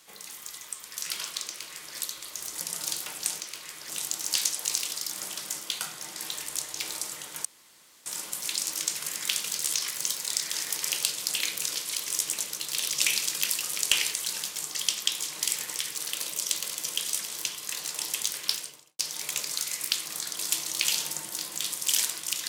In the shower recorded on DAT (Tascam DAP-1) with a Sennheiser ME66 by G de Courtivron.
bathroom, field, recording, shower